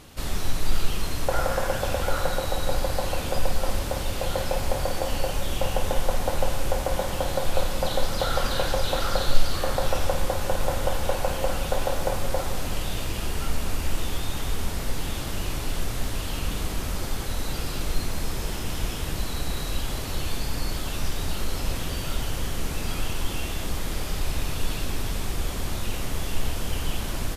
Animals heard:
Ovenbird, Red-eyed Vireo, Winter Wren, Yellow-bellied Sapsucker